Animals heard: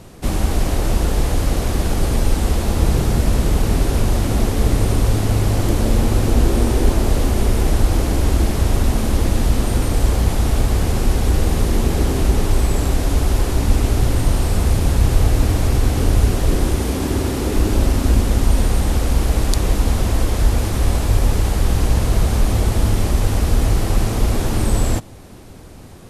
unidentified bird